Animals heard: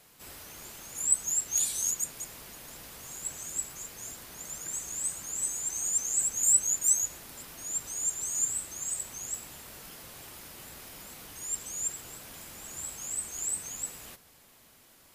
Red-cheeked Cordonbleu